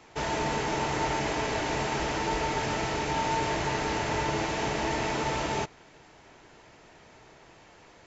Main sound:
fan